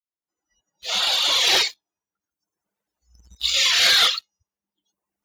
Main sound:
sniff